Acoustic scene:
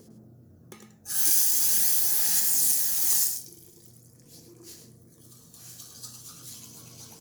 restroom